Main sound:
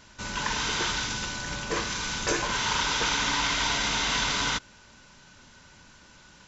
pump